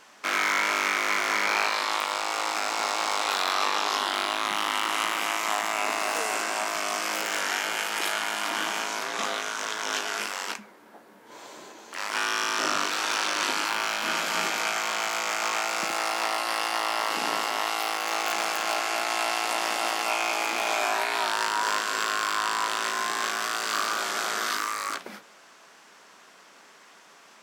electric toothbrush
Recording of an electric "oral-B" toothbrush in a tile bathroom
recording path: Sanken Cs2 - Zoom F8
electrical, tooth, toothbrush